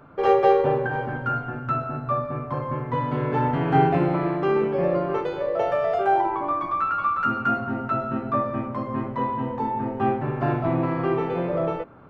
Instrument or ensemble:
solo piano